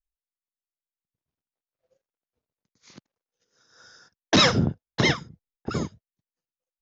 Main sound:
cough